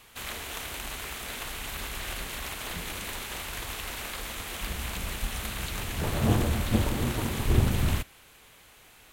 Ambeo binaural, Summer rains and thunderstorm
Summer rains and thunderstorm recorded on an iPhone SE with the Sennehiser Ambeo in-ear binaural microphones. Levels normalized to 0dB.
Ambeo, field-recording, rain, Sennheiser, summer, thunder